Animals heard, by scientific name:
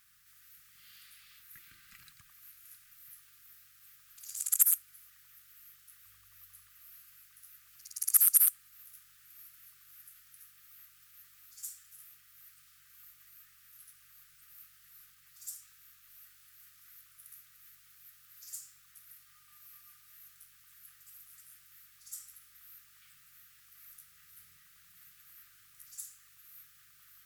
Albarracinia zapaterii